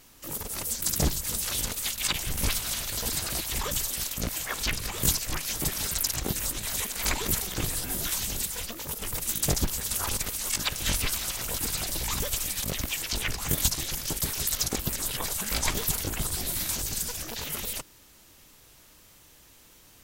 Light Electricity crackling
Another electricity crackling sound. Inspired again from Naruto anime and the sound of chidori.
Made by mouth :D
chidori, crackling, electric, electrical, lightning, sparks